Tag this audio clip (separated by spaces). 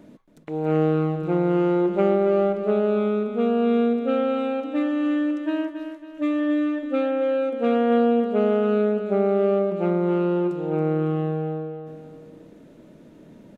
neumann-U87 alto scale good-sounds DsharpMajor sax